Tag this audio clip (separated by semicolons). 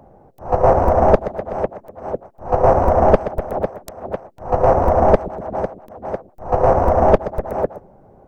120bpm; electro; electronic; industrial; loop; rhythmic